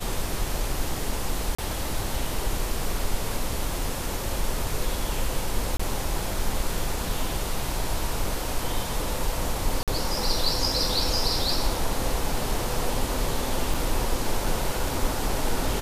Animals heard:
Common Yellowthroat